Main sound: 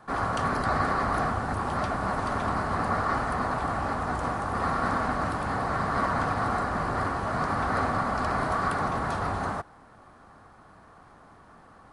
fire